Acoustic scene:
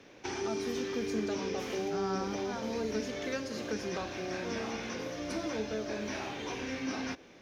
restaurant